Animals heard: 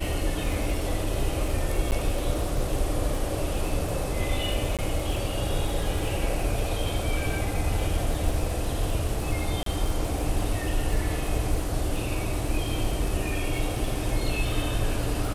Wood Thrush